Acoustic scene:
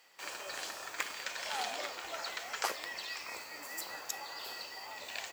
park